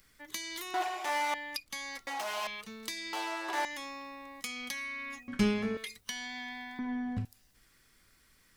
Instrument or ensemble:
acoustic guitar